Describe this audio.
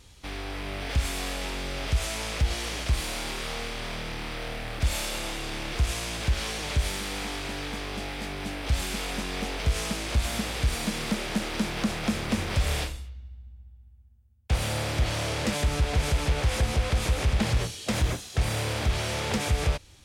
Short Prog Metal inspired track with lots of 0 and harmonics